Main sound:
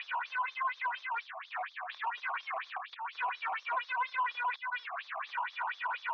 mosquito